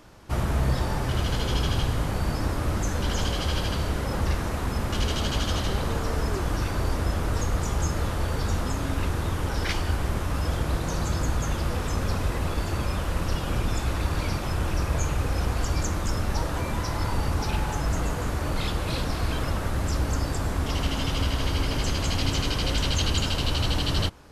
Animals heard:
Ringed Kingfisher, Rufous-capped Warbler